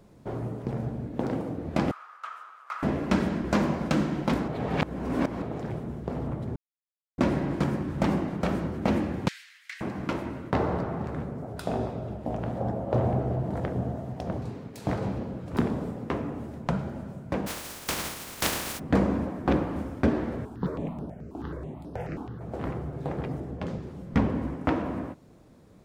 FOLEY Footsteps Metal 002
More walking on metal stairs in a reverberant concrete stairwell. Slower than the first one, with more variety of movement.
Recorded with: Sanken CS-1e, Fostex FR2Le